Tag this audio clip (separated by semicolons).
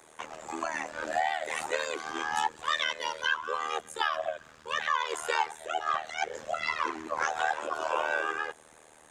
Nigeria; School; Street